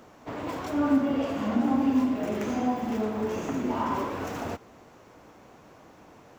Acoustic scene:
subway station